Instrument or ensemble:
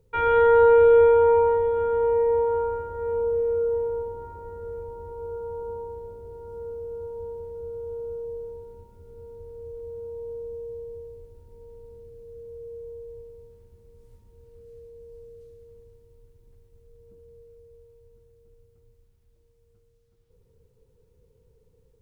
grand piano